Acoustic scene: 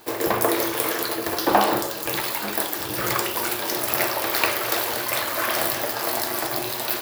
restroom